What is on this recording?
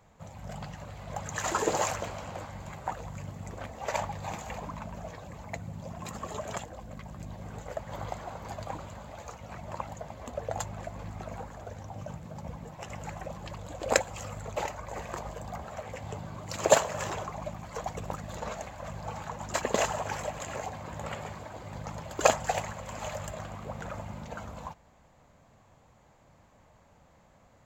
sea smooth waves novigrad
soft waves adriatic sea on the beach
beach, coast, field-recording, nature, sea, water, waves